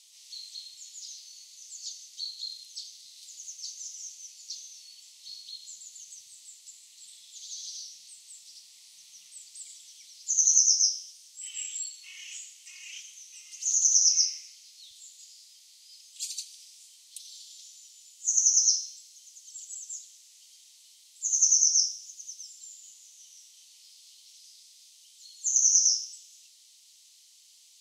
Birds In The Morning birds in the morning. Recorded in the Scottish Borders